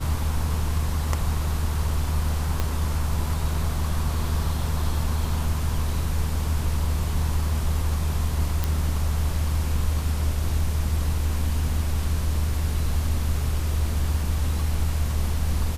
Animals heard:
Ovenbird